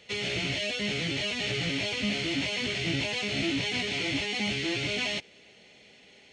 REV LOOPS METAL GUITAR 4
rythum guitar loops heave groove loops